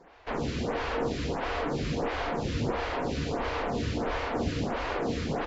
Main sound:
fan